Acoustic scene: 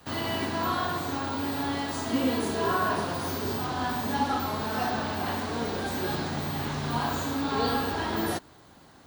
cafe